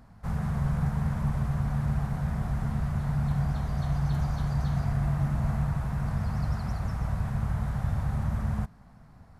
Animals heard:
Ovenbird, Yellow Warbler